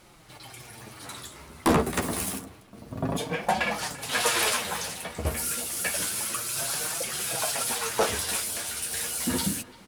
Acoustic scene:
kitchen